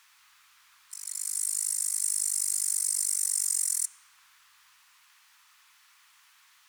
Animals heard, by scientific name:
Tettigonia cantans